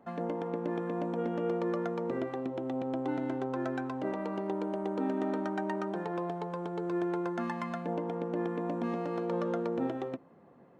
Little-village
Probably best fit for game env where player would takes a break after battle with a ʕ•ᴥ•ʔ while sightseeing a nature or village ~(˘▾˘~) -------- ¯\_(ツ)_/¯
music, game, melodic, village, Arpeggio, background